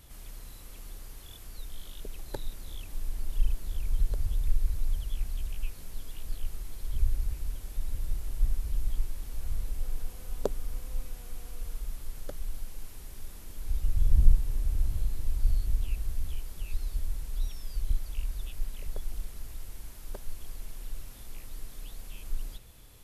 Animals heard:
Eurasian Skylark, Hawaii Amakihi